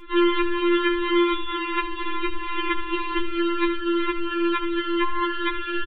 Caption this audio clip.
FL Amazing Melody Loop 3 Version2
amazing, tone, simple, fl, short, music, library, effect, cool, great